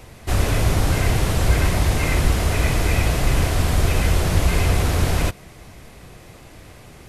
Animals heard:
White-breasted Nuthatch